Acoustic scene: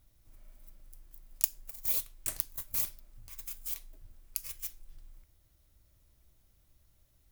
kitchen